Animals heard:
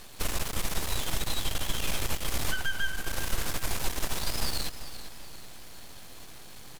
Blue Jay, Eastern Wood pewee, Veery